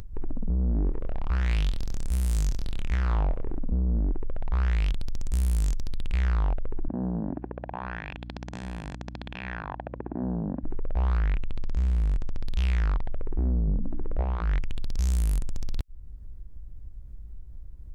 bass stretch 3
Raw analog Bass stretch sounds, oscillating goodness, from my Moog Little Phatty + the CP-251 voltage attenuator plugged into the pitch cv control
analog, bass, stretch, synth